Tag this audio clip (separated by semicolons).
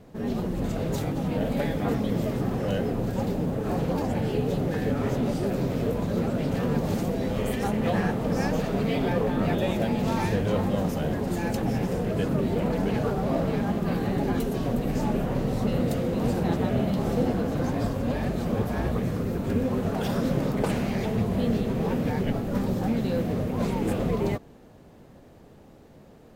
ambience; atmosphere; people